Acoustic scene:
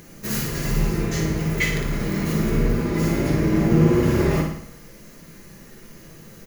bus